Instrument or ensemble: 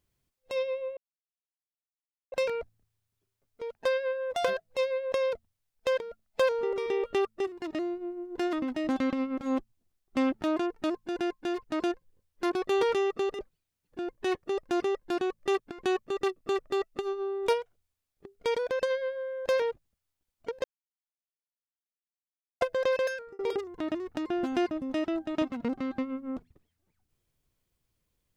acoustic guitar